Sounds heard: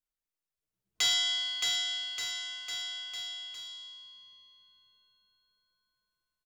bell